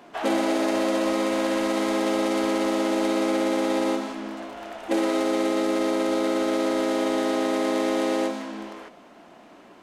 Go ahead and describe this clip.
New York Islanders Score Goal, December 2011
Ambiance as the New York Islanders scored a goal at Nassau Coliseum sometime in December 2011. Recorded with a Zoom H4N.
field-recording, goal, hockey, horn, sports